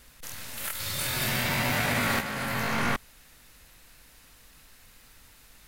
sound-design created from heavily processing a field-recording of water
recorded here in Halifax; subtle panning; made with Adobe Audition